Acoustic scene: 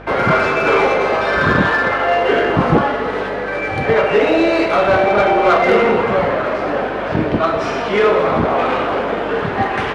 subway station